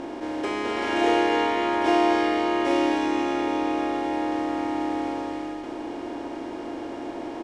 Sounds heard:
harp, musical instrument, music